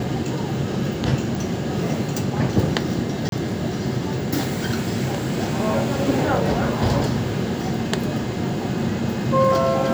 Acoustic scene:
subway